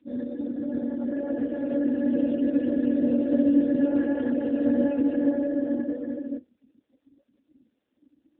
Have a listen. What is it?
An ethereal sound made by processing an acoustic sample.
scary, synthetic-atmospheres, blurred, atmospheric, spookey